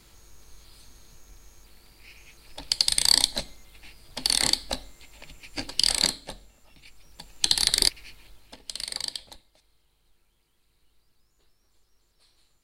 Spieluhr-aufziehen
music-box, antique